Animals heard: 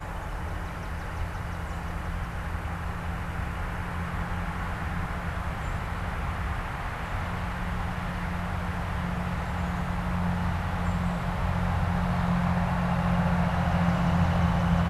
Black-capped Chickadee, Northern Flicker